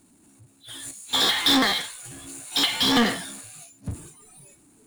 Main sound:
throat clearing